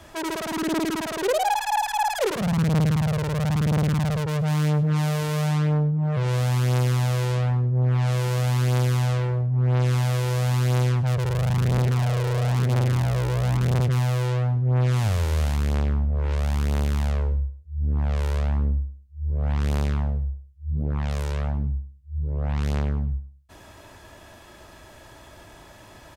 Werkstatt Test 2
Testing out the Werkstatt-01. Slightly EQ'd on the low end.
Moog, Testing, Werkstatt-01